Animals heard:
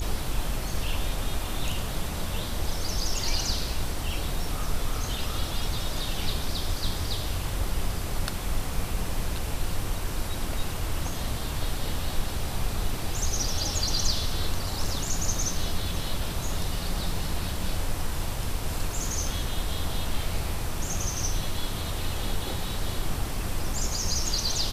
American Crow, Black-capped Chickadee, Chestnut-sided Warbler, Indigo Bunting, Ovenbird